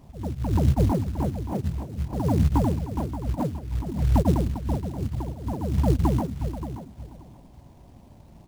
17-glitch sequencer
"Interstellar Trip to Cygnus X-1"
Sample pack made entirely with the "Complex Synthesizer" which is programmed in Puredata
analog, experimental, idm, modular, pd